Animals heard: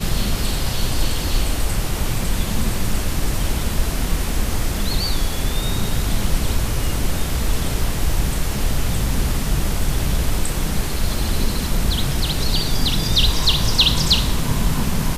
Eastern Wood pewee, Ovenbird, Pine Warbler